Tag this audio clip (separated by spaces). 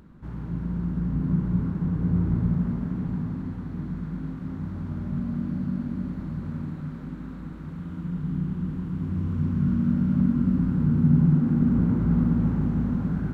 ominous disturbing large wind metal drone plane industry windy